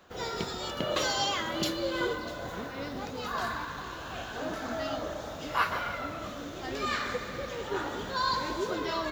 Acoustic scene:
park